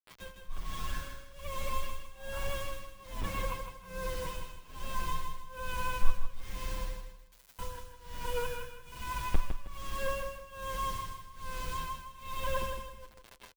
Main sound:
mosquito